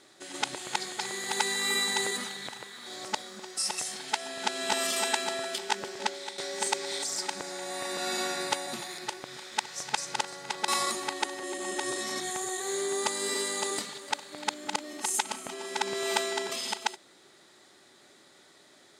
this is an excerpt from a piece I made on acoustic guitar with vocals. I then took the track and reversed it transposed it in certain areas at different speeds over processed with effects
texture, experimental, voice, transposed, ambient, reversed, music, atmospheric, effects, backwards, female, singing, sound, vocal, textured